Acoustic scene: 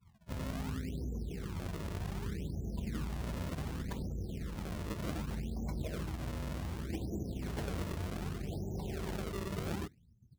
bus